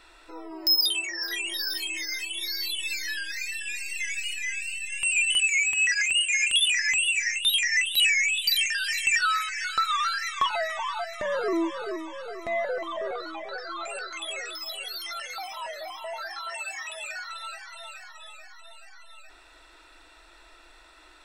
Sick Synthetic Shooting Stars
A trippy FM bell / shooting star effect
effect, fall, FX, glissando, glitter, pitch, rise, shimmer, space, starfall, stars, synth, trippy